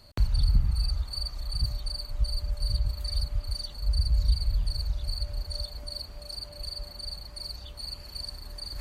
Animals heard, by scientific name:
Gryllus campestris